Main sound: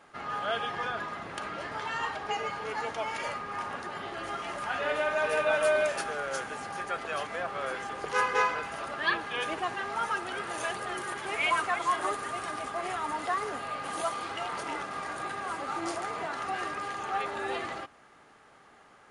car